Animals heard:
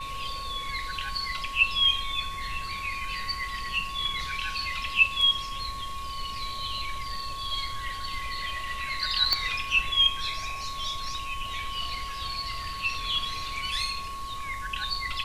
Apapane, Hawaii Akepa, Hawaii Amakihi